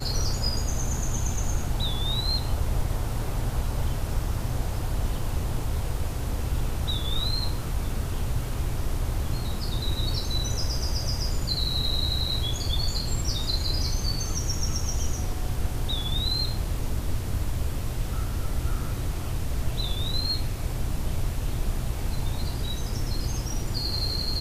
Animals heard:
American Crow, Eastern Wood pewee, Winter Wren